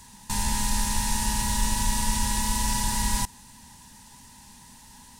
Mini Quadcopter Flying Loop